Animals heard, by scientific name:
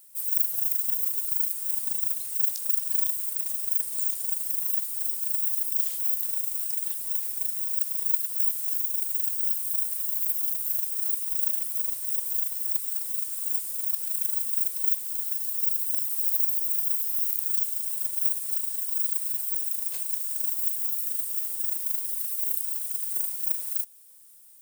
Platycleis albopunctata